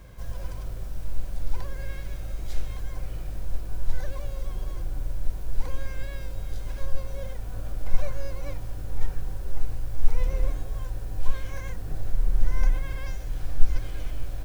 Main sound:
mosquito